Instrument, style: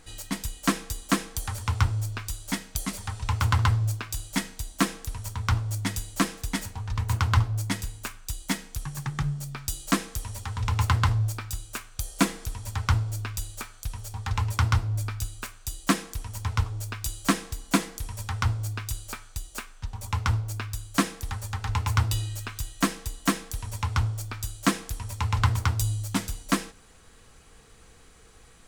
drum kit, latin